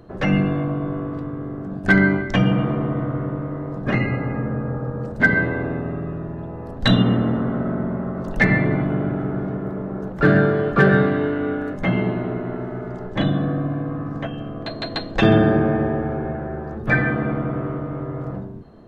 Piano playing; bad; medium distant
Recording of nonsense piano playing.
bad, playing